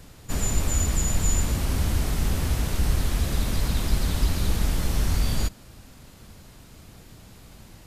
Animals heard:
Golden-crowned Kinglet, Ovenbird